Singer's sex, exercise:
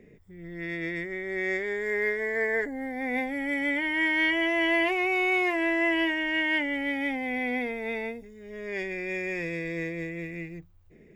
male, scales